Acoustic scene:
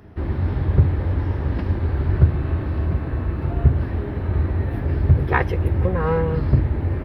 car